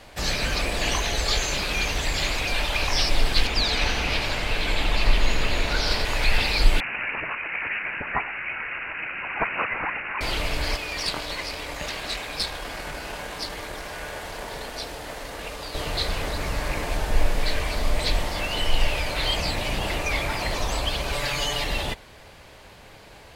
Lots of skylarks
EDIT: Starlings, not skylarks!!
The sound of a lot of starlings, sitting in trees just about 150 m away from where i was standing. In the background the farmers are busy in the fields harvesting, so you might hear some noise from tractors. This was recorded from my garden, with a Sony minidisc MZ-R30 with binaural in-ear microphones.